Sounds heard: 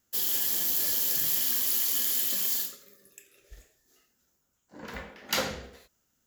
door open close, running water, toilet flushing